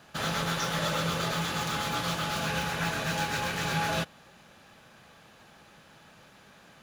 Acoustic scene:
restroom